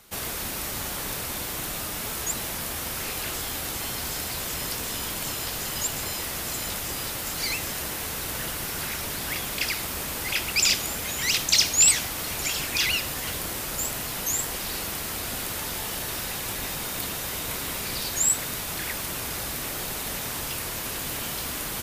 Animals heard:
Red-cheeked Cordonbleu, White-browed Sparrow-Weaver